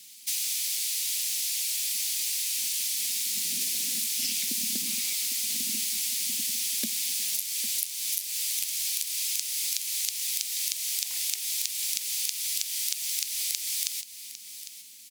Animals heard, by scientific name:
Poecilimon elegans